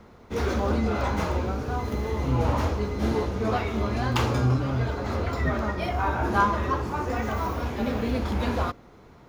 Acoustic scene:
restaurant